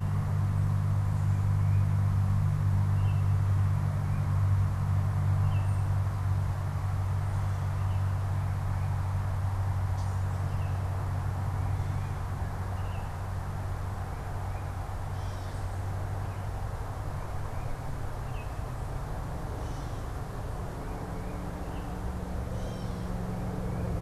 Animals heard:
Baltimore Oriole, Gray Catbird, Tufted Titmouse